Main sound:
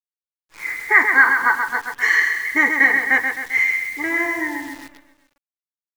laughter